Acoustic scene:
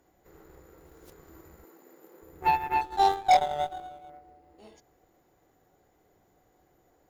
elevator